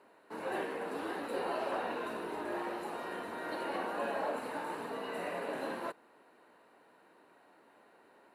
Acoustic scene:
cafe